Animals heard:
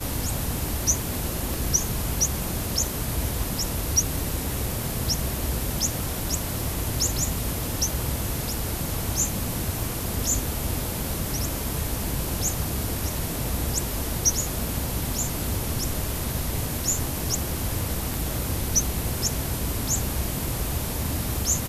White-crowned Sparrow